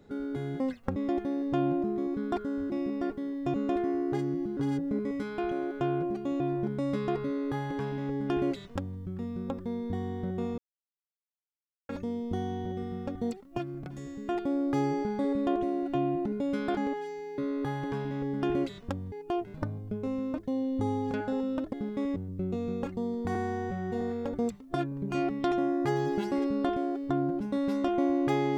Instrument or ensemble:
acoustic guitar